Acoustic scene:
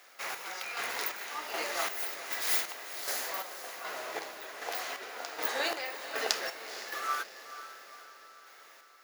crowded indoor